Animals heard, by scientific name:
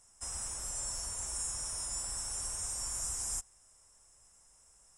Neotibicen canicularis